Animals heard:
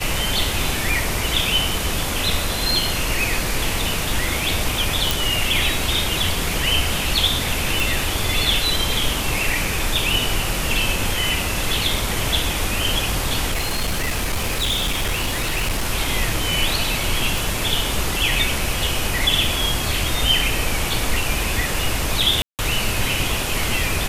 American Robin, Hermit Thrush